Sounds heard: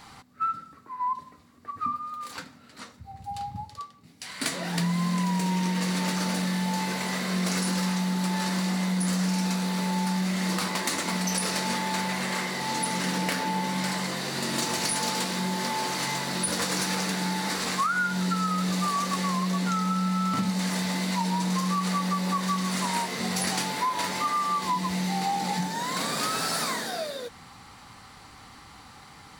footsteps, vacuum cleaner